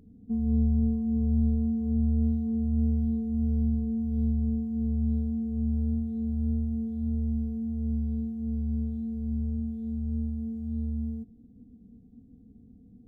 Singing Bowl (Deep Sound)
Nice deep sound of a Tibetan singing bowl soft mallet
Ambient, Audacity, Garageband, home, homerecording, iPhone11, meditation, mindfulness, Monk, Software